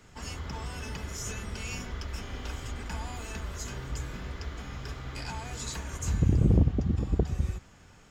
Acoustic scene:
car